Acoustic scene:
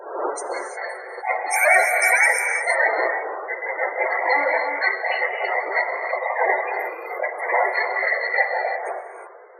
kitchen